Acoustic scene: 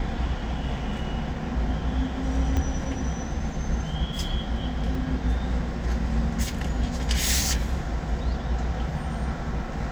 residential area